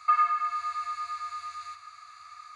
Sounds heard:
keyboard (musical), musical instrument, music